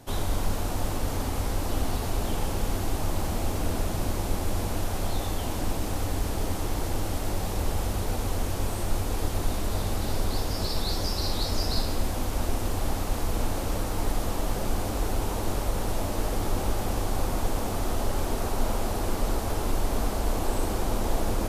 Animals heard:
Blue-headed Vireo, Common Yellowthroat, Ovenbird